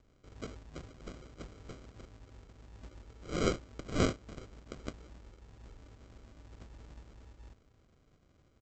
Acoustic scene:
kitchen